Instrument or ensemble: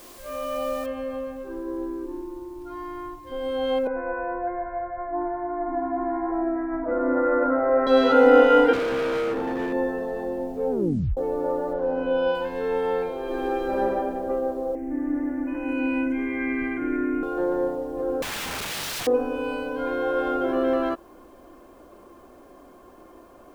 wind octet